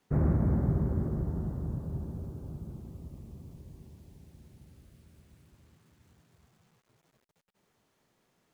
Boom + Reverb
A full bodied explosive boom with a long tail out reverb.
boom, explosion, hit, reverb